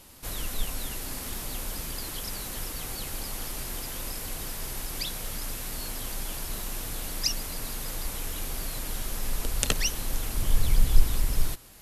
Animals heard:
Eurasian Skylark, Hawaii Amakihi